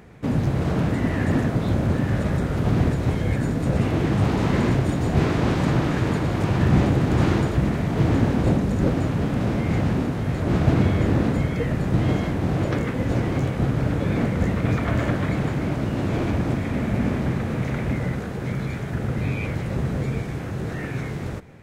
Wind, birds, machine and a metallic ringing in Paljassaare White Tower
This is a stereo setup with UsiPro microphones plus a Geofon attached to a metal nail in a fence. So 3 channels.
Location is called Paljassaare White Tower in google maps.
It is late winter. There is a lot of wind. You can hear the birds that nest in this place and some heavy machinery turning around the soil. I have no idea why they do this. You can also hear a metallic ringing from a loose piece of metal in a nearby powerline post.
Recorded on a MixPre6.
geofon, wind